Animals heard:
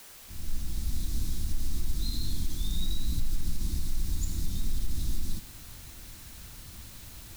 Eastern Wood pewee, Scarlet Tanager